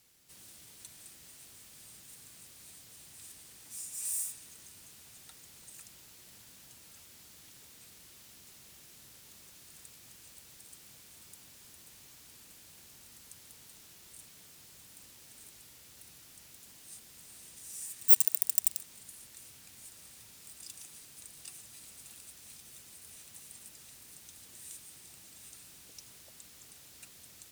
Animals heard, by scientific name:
Odontura maroccana